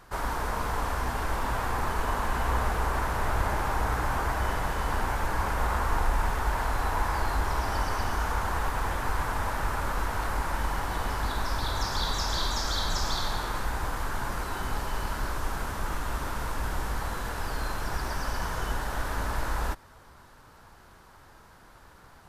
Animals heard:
Black-throated Blue Warbler, Ovenbird